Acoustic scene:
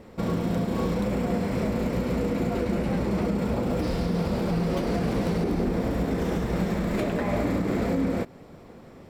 subway